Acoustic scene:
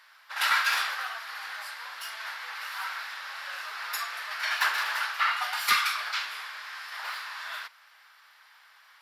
restaurant